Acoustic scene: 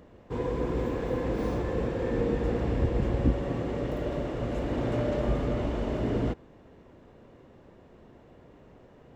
subway